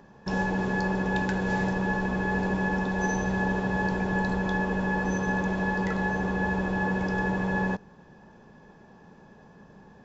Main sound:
pump